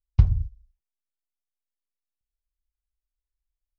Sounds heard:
bass drum, drum, percussion, musical instrument, music